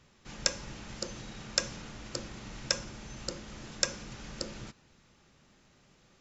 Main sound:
valve